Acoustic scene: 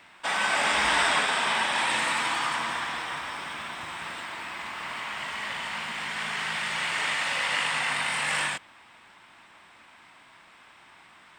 street